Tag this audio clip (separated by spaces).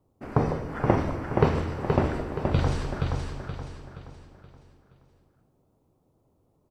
concrete footsteps walking foot steps walk feet